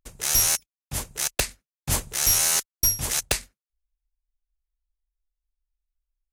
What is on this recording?
HouseHold 125bpm01 LoopCache AbstractPercussion
Abstract Percussion Loop made from field recorded found sounds
Abstract, Percussion